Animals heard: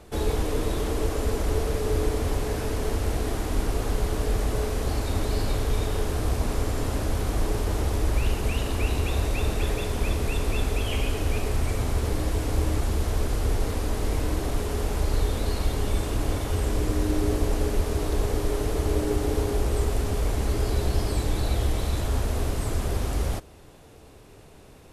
Great Crested Flycatcher, Veery